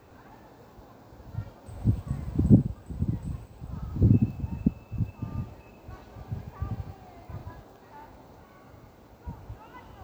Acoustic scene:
park